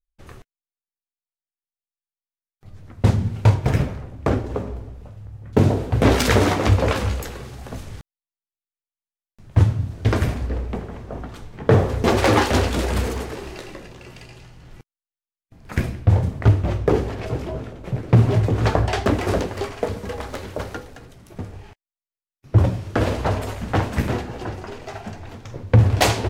trash can plastic bin kick over angrily and bounce on pavement gritty garbage fall out